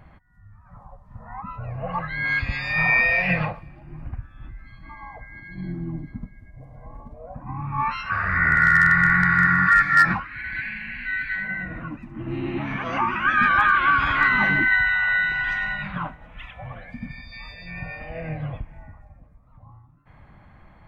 Nightgaunt screams
I took an elk's mating calls and manipulated them to sound like a monster scream. I use this for Nightgaunts in our podcast Ballad of the Seven Dice.
abberation, horror, lovecraft, monster, nightgaunt, scream